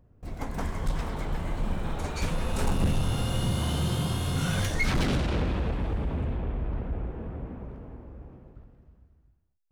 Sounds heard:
explosion